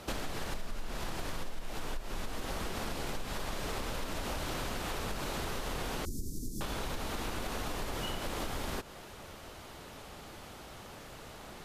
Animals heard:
Swainson's Thrush